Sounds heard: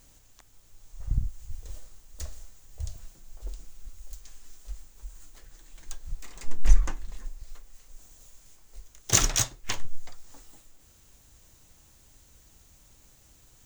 door open close, footsteps, window open close